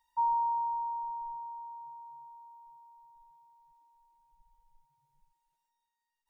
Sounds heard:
keyboard (musical), musical instrument, music